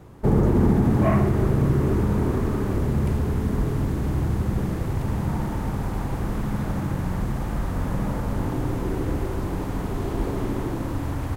a brief encounter with a B17 Flying Fortress 'Sally B' as she flew over Belfast on the 14 Sept. 2013. General background noises include dogs barking, children playing in the distance and a garden strimmer being used nearby. Minor trim and fade at either end and normalized/exported with audacity. I have a couple more shorter clips that I will upload...